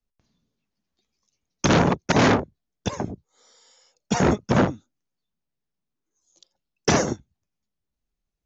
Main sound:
cough